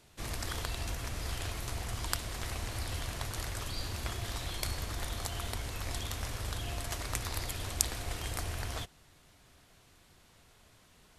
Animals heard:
Eastern Wood-Pewee, Red-eyed Vireo